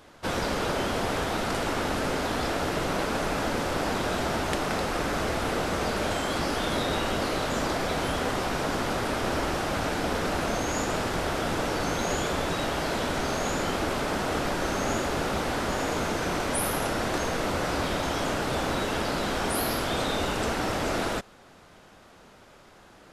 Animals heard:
Buff-throated Saltator, Rufous-breasted Wren